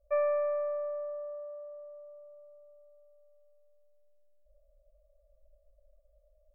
Celtic Harp D5
I used the `Pluck`-Function of Audacity,to create this sound.
Celtic-Harp, Ethnic, Harp, Koto, Plucked, Strings